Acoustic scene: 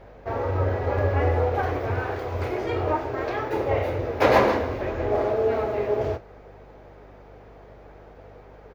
cafe